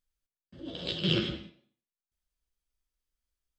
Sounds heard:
squeak